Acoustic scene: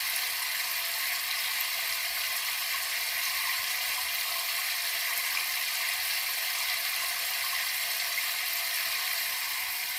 restroom